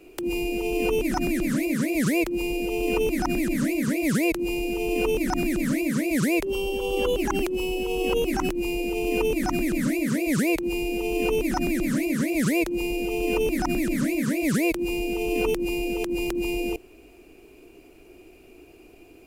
too much
A Neon Party Sound recorded at 155.400bpm.
syth, processed